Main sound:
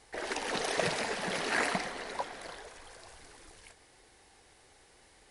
waves